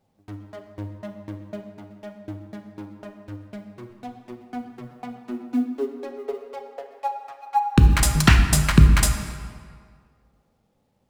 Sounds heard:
bass drum, drum, percussion, musical instrument, music